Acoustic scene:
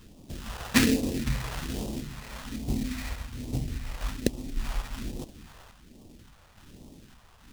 elevator